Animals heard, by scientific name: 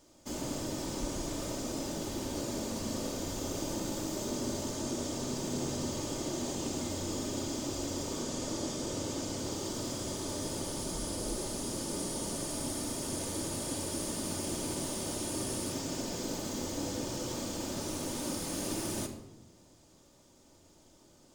Glaucopsaltria viridis